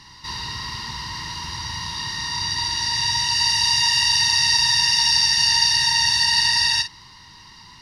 Angkor Wat Jungle cicada 3
Using a Zoom H1 near Angkor Wat I recorded some haunting cicadas in the evening